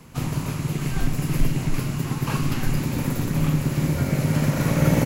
Bunyi no.5 motor lewat
motorcycle, motor, motorbike, engine